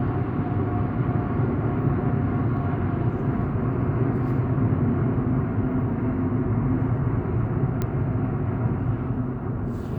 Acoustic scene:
car